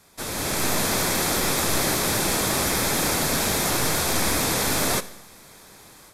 white noise with some low frequencies
White noise with wide range of spectrum
noise, white, white-noise